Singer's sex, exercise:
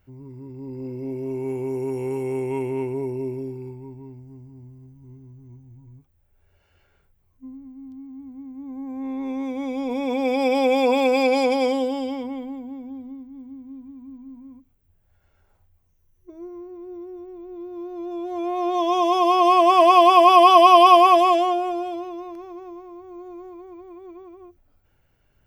male, long tones